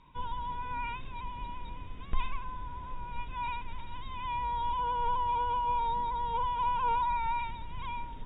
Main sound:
mosquito